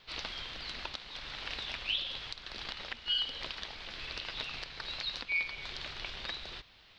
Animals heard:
Iiwi